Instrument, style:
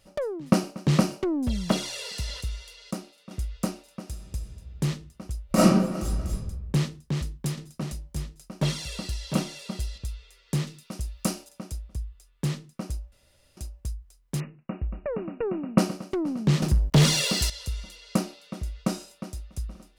drum kit, middleeastern